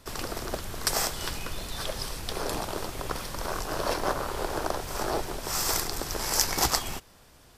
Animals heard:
Hermit Thrush